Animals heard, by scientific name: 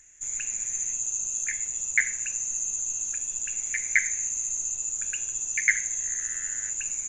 Leptodactylus podicipinus, Pithecopus azureus